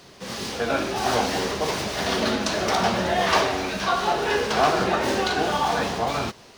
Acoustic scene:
crowded indoor